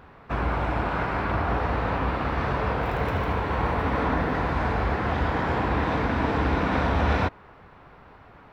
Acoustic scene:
street